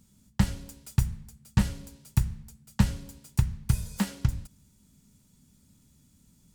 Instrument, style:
drum kit, rock